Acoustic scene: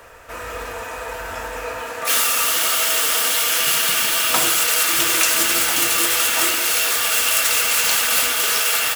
restroom